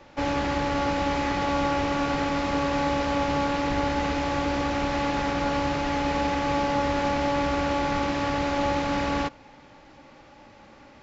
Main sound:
fan